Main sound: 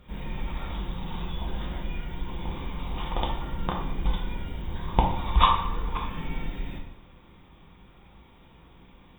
mosquito